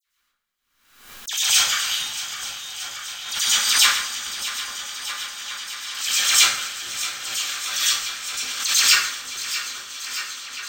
Kitchen Items
Recorded in the kitchen, filtred in Ableton Live 9.
I used gate, eq, compressor (3 times), reverb, erosion and chorus.
As I think, it'll be cool to use with another snare sound.
The recording made on iPhone 5s.
it's interesting to know how you used the sound.